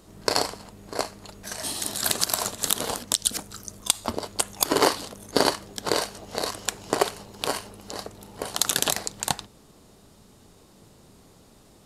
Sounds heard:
chewing and mastication